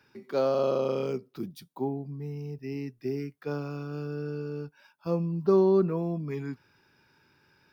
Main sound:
sigh